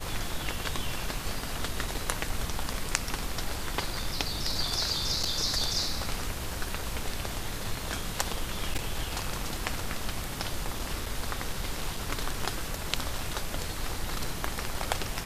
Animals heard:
Ovenbird, Veery